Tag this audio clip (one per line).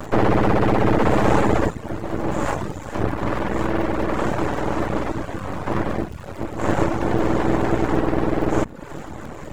concrete
constructing
construction
drill
drilling
house
inside
loud
redecoration
renovation